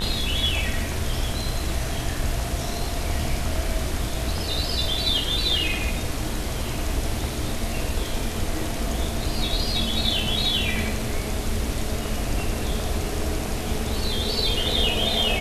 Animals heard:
Veery